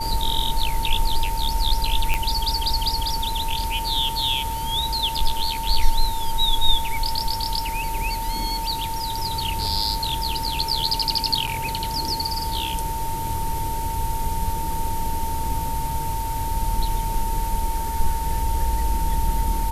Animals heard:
Eurasian Skylark